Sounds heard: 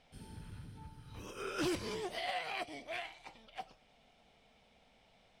cough, respiratory sounds